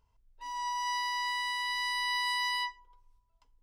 Part of the Good-sounds dataset of monophonic instrumental sounds.
instrument::violin
note::B
octave::5
midi note::71
good-sounds-id::3632